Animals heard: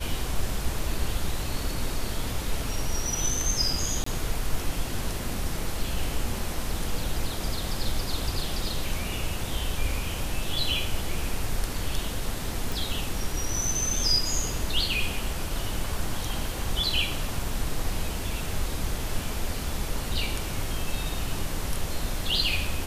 Black-throated Green Warbler, Eastern Wood pewee, Hermit Thrush, Ovenbird, Red-eyed Vireo, Scarlet Tanager